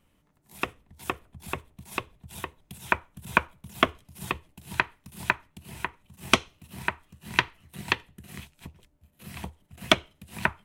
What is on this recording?
Slicing and chopping onions on a wooden board with a stainless steel knife
Recorded with Zoom H4N , unprocessed
board, chop, chopping, cooking, food, kitchen, knife, onion, slice, slicing, vetegales, wood